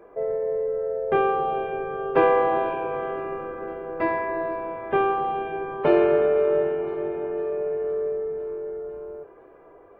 mixed chord progression
A small chord progression created on flstudio using piano-one and a custom reverb of my own
ambient, chill-out, melodic, Piano